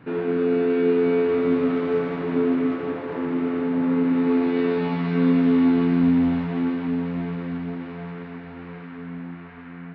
Guitar played with a violin bow. Recorded onto Logic Pro with a Focusrite Scarlett 2in2 interface.